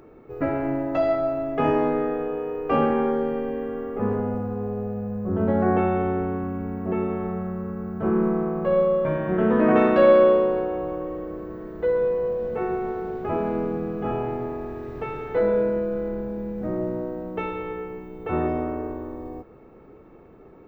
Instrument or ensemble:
solo piano